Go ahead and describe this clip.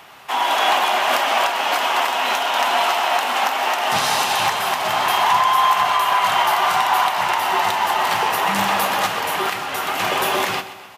Applause encore
Encore Applause from Toto's live concert in Bulgaria in 2015 year.
auditorium, crowd, clap, toto, applause, live, applauding, audience, clapping, band, show, cheer, performance, people, theatre, encore, concert